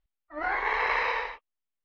An avian monster, or something else entirely.
Recorded into Pro Tools with an Audio Technica AT 2035 through the Digidesign 003's preamps. Some pitch shifting and layering.
bird, monster, growl, avian, beast, roar, creature, monstrous